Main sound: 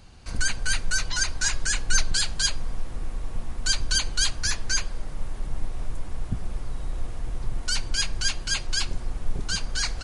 bird chirp